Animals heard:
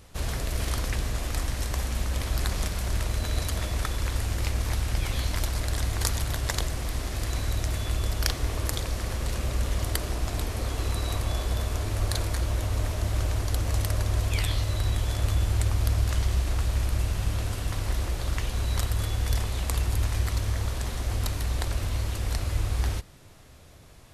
Black-capped Chickadee, Gray Catbird